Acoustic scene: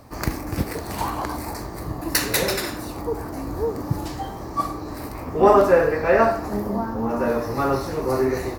crowded indoor